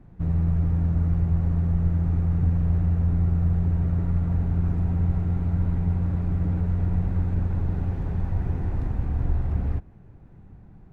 Car acceleration inside
Recording inside a moving vehicle as it accelerates.
God bless!
acceleration, ambiance, car, field-recording, free, inside-car, inside-vehicle, low-tone, passenger, quality, vehicle